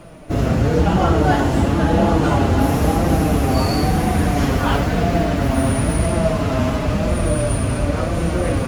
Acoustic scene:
subway station